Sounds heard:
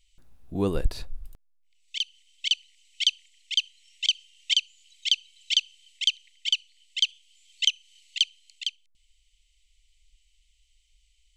bird vocalization and bird call and bird song, bird, wild animals, animal